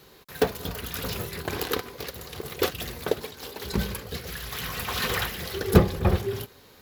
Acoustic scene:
kitchen